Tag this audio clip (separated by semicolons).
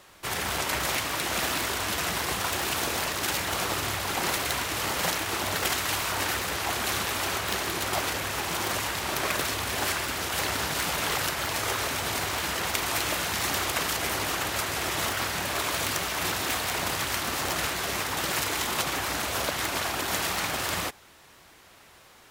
constant; park; splash; water; Water-fountain